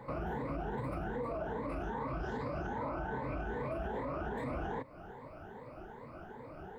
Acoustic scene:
subway station